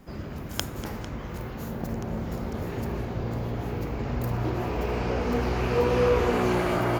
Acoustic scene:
street